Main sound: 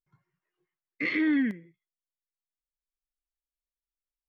throat clearing